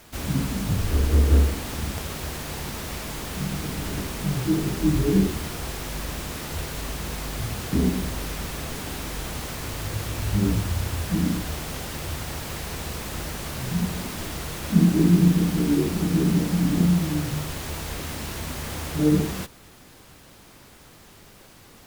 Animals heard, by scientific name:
Stenobothrus stigmaticus